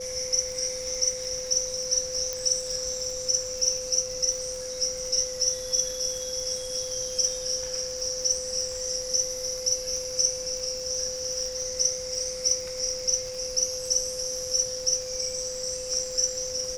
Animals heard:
Amazonian Grosbeak, Black-faced Antthrush, Cinnamon-rumped Foliage-gleaner, Cinnamon-throated Woodcreeper, Hauxwell's Thrush, Plumbeous Antbird